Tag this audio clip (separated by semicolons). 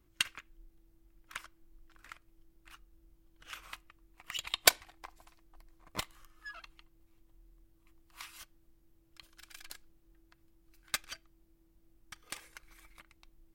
cassette; foley; movement